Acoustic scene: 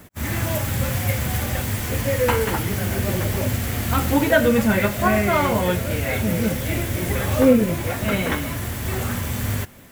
restaurant